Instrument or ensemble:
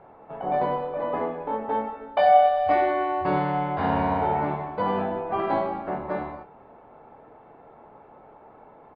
solo piano